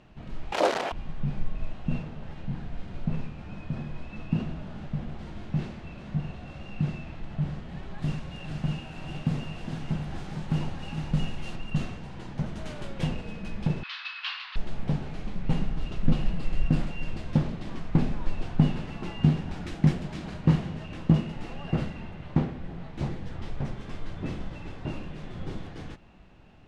Caminando sobre la Avenida Callao desde Corrientes hasta el Congreso de la Nación, Buenos Aires.
anniversary, Avenue, batucadas, drums, murga, political, protest, protesta